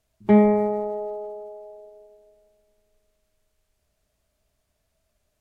1 octave g#, on a nylon strung guitar. belongs to samplepack "Notes on nylon guitar".
music, strings, nylon, note, string, guitar, notes, tone